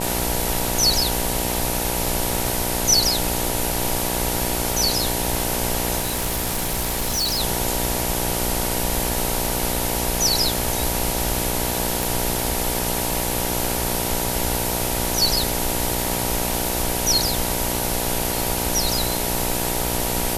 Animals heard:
Warbling White-eye